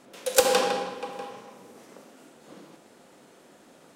the characteristic noise made closing an iron gate (Spanish 'cancela') of the kind commonly found in old, traditional houses in Seville. Usually this gate leads to a small courtyard under cover. Sony PCM M10 internal mics
city, seville, door, gate, spain, field-recording